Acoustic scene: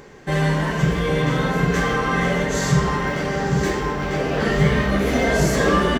cafe